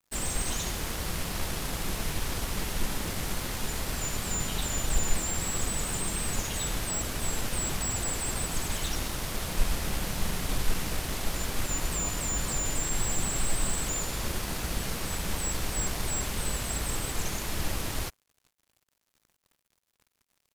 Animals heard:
Golden-crowned Kinglet, Western Tanager